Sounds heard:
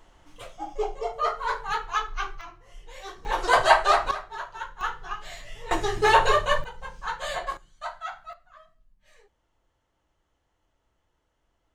laughter, human voice